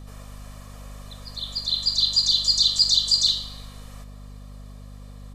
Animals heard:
Ovenbird